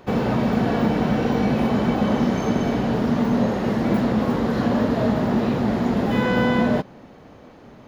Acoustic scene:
subway station